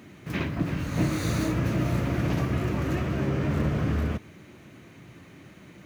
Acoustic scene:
bus